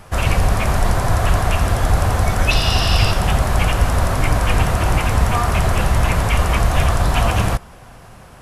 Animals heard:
Red-winged Blackbird